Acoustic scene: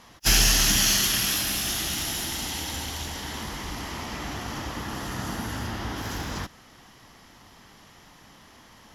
street